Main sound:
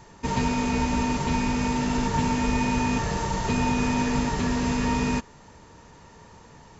slide rail